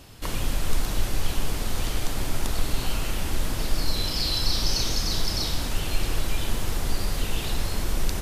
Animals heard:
Black-throated Blue Warbler, Eastern Wood pewee, Ovenbird